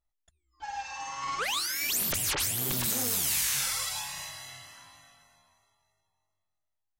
Robot abstraction
abstract, alien, droid, robotic